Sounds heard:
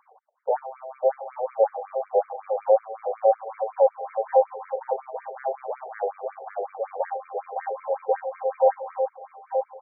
singing, human voice